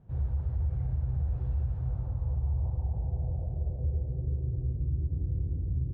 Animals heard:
Red-eyed Vireo